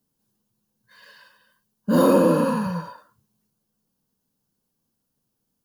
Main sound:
sigh